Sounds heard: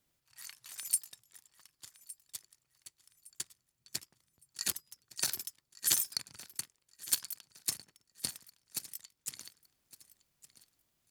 keys jangling, domestic sounds and home sounds